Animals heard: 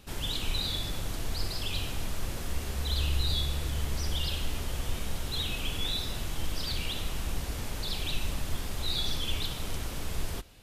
Blue-headed Vireo, Red-eyed Vireo